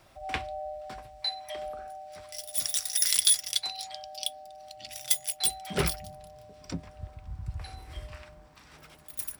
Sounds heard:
bell ringing, door open close, footsteps, keychain